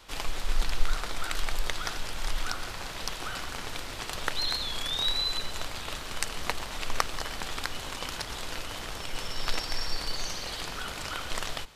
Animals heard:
American Crow, Black-throated Green Warbler, Eastern Wood pewee, Pine Warbler